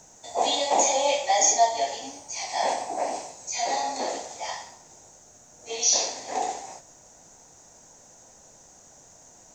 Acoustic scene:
subway